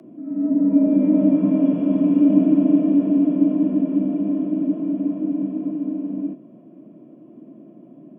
Nice ethereal sound. This sample was created using the Reaktor ensemble Metaphysical Function from Native Instruments. It was further edited (fades, transposed, pitch bended, ...) within Cubase SX and processed using two reverb VST effects: a convolution reverb (the freeware SIR) with impulses from Spirit Canyon Audio and a conventional digital reverb from my TC Electronic Powercore Firewire (ClassicVerb). At last the sample was normalised.
ambient, deep-space, drone, long-reverb-tail